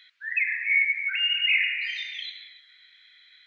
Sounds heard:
bird, wild animals, animal